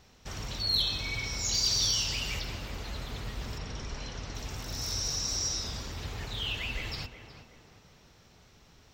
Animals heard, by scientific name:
Magicicada cassini